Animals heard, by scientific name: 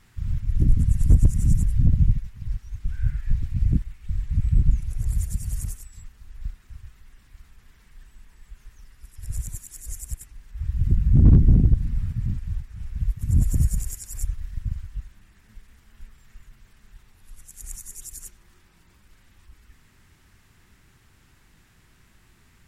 Pseudochorthippus parallelus